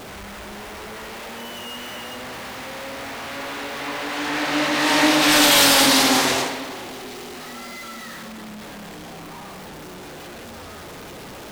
zolder mercedes W125 3
Pass by of the Mercedes W125 car on the Belgian Zolder Circuit during the Historic Grand Prix
1937, belgium, engine, mercedes, race, vintage, w125